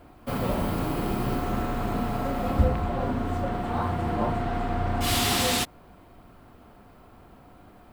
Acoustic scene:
subway